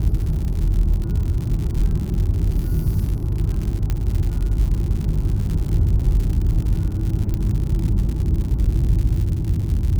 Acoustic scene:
car